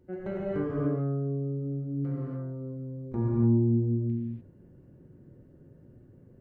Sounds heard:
guitar, plucked string instrument, musical instrument, music